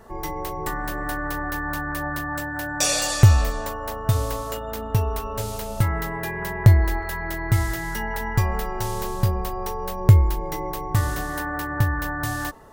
the musican
I made this sound with lmms. Just listen and decide if you like it or not... I used three SynthAddSubFX plugins and some other like kicker too. You dont have to credit. Write in the comments for what you used it!
electronic, Ambiance, sci-fi, music, atmosphere